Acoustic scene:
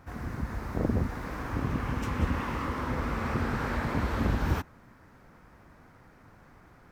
street